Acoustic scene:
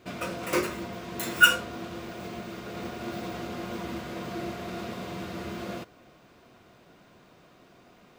kitchen